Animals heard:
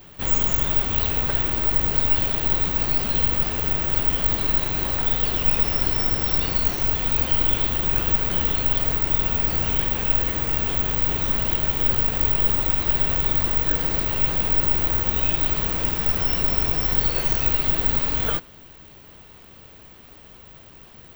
Black-capped Chickadee, Black-throated Green Warbler, Brown Creeper, Red-eyed Vireo, Winter Wren